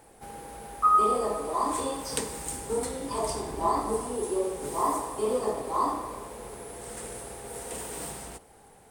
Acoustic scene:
elevator